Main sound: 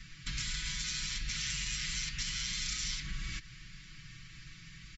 slide rail